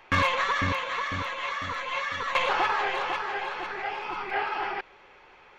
A clip from a longer recording made in the practising room of the band I am playing in located at the former base of the U.S military in Iceland.Two tracks running with voices origianally saying FASISTAR in Icelandic. Reverse, delay and volume gain added in Cubsase.Enjoy and embrace !
action, spacesound, shout, screams, alien, vocals